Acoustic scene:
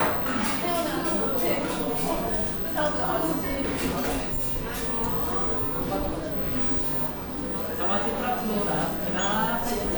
cafe